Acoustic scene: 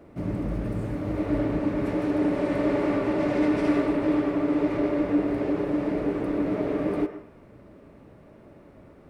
subway